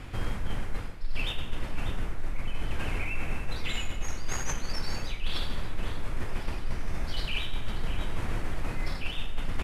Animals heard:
American Robin, Black-capped Chickadee, Black-throated Blue Warbler, Brown Creeper, Red-eyed Vireo